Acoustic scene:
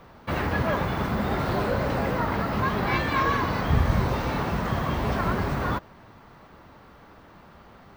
residential area